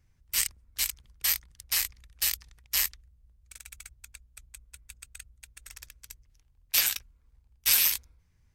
Ratchet Screwdriver
Various sounds from a ratchet screw driver.
screwdriver, ratchet, tools, socket, tool